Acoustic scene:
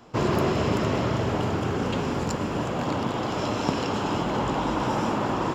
street